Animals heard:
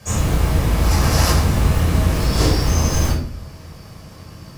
Black-throated Green Warbler